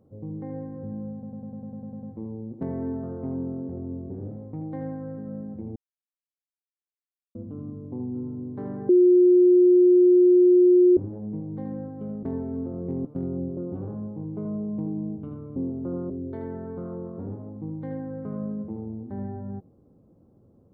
Gmajor folktheme 70bpm
guitar, 70bpm, folk